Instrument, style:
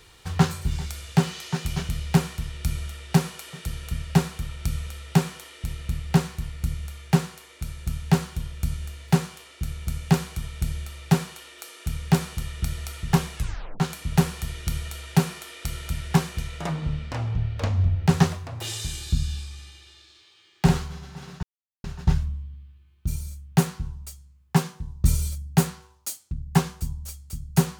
drum kit, rock